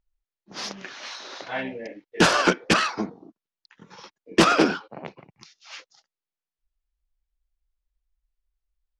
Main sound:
cough